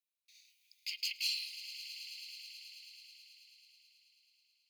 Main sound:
throat clearing